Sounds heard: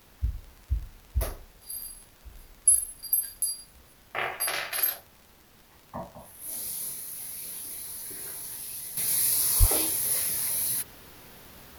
footsteps, keychain, light switch, running water